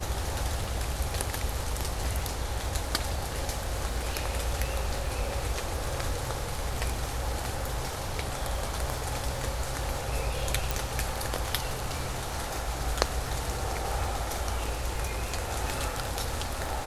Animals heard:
Tufted Titmouse, unidentified bird